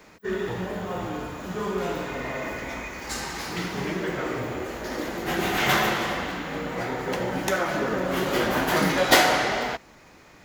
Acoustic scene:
subway station